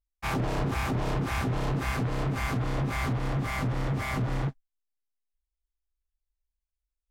110 BPM, C Notes, Middle C, with a 1/4 wobble, half as Sine, half as Sawtooth descending, with random sounds and filters. Compressed a bit to give ti the full sound. Useful for games or music.
digital, LFO, 1-shot, processed, wobble, porn-core, dubstep, notes, electronic, techno, synth, wah, synthesizer, Industrial, bass, synthetic